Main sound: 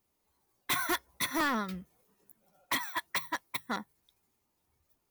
cough